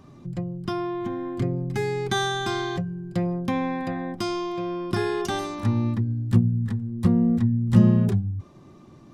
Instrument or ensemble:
acoustic guitar